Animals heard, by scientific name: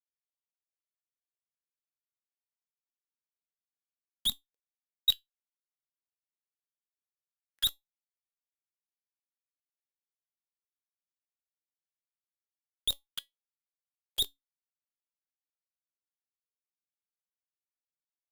Eugryllodes escalerae